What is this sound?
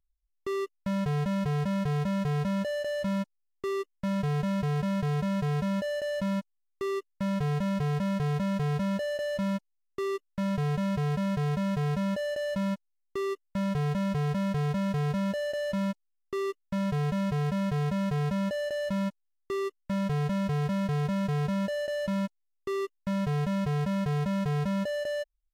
Pixel Song #2
happy, Pixel, loop, music, basic